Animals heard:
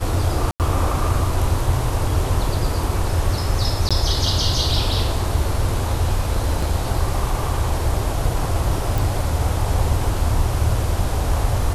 Northern Waterthrush